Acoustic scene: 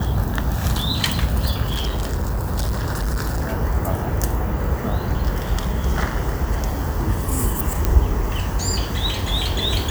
park